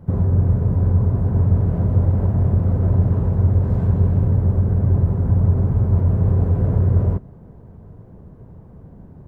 navy bow ship sunset
ambience of a travelng in a mexican navy ship, recorded in the bow at the sunrise very quiet